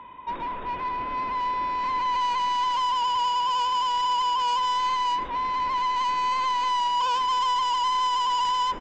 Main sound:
mosquito